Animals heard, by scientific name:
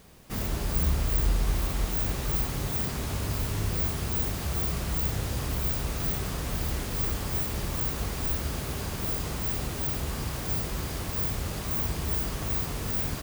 Ctenodecticus major